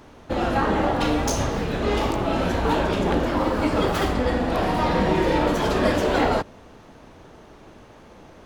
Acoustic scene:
restaurant